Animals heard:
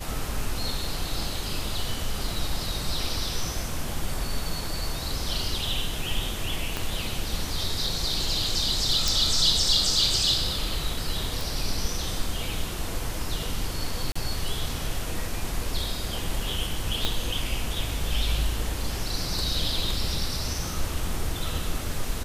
Black-throated Blue Warbler, Black-throated Green Warbler, Mourning Warbler, Ovenbird, Red-eyed Vireo, Scarlet Tanager